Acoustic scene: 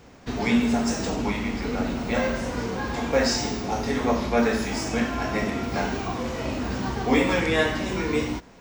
cafe